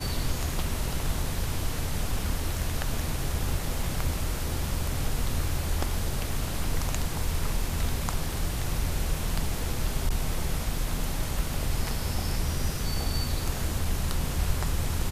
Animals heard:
Black-throated Green Warbler